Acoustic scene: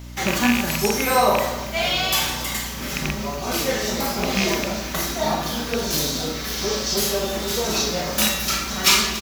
restaurant